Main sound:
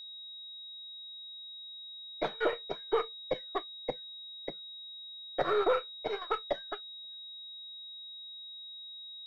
cough